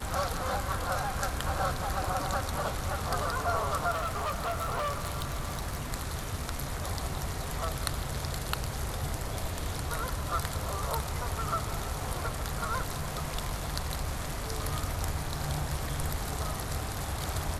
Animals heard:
Canada Goose